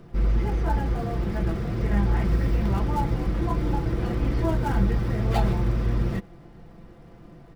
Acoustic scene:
bus